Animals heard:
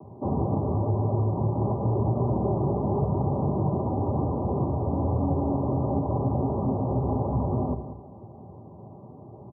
Ovenbird